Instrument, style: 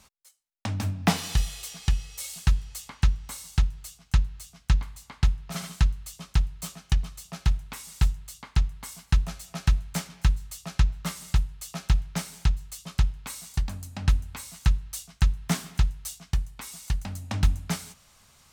drum kit, afrocuban